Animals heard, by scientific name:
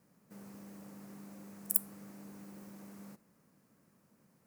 Parasteropleurus martorellii